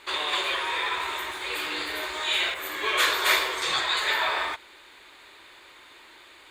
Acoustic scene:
crowded indoor